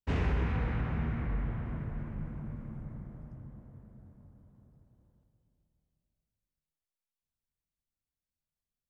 IMPACT DOWNER
sweep, epic, cinematic, climax, trailer, downer, transition, down, impact